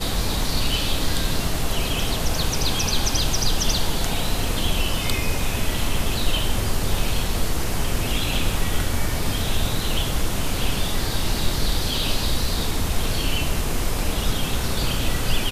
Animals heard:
Eastern Wood pewee, Ovenbird, Red-eyed Vireo, Wood Thrush